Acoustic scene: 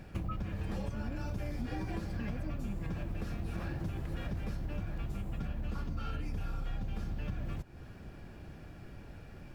car